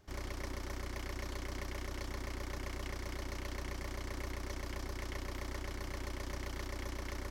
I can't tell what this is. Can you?
The Volvo Penta MD 22 (59 hp, 4 cylinders) Recorded in the engine compartment of my sailboat. Loops very well. Recorded with a Zoom H2.